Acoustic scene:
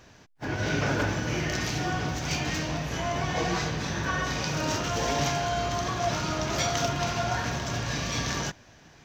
crowded indoor